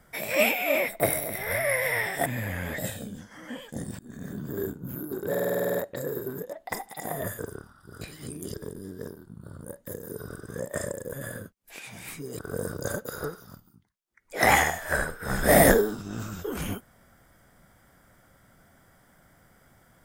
Zombie noises made without post processing. Multiple variations available.